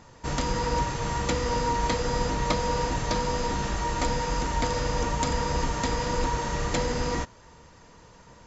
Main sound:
slide rail